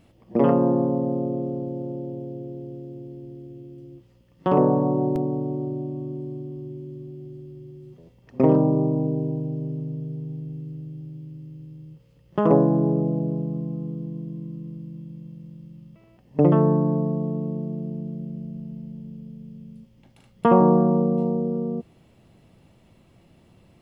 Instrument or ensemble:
electric guitar